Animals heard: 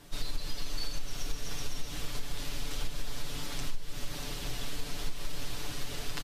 Winter Wren